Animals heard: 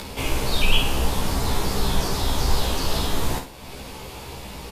Ovenbird, Red-eyed Vireo, Scarlet Tanager